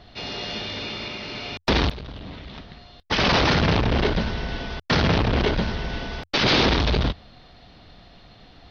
Tank standby and shot. Extracted for use in a real-time strategy game.
Note that while the video uploader may not be a soldier, the video material was made by an US Army soldier during duty.